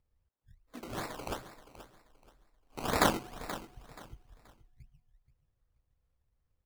Door Handle
The sound of a hand pulling on the handle of a door, either to open the door or close it. Recorded by myself, using my own door.
close, open, handle, door